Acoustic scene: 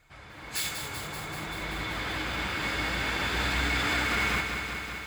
street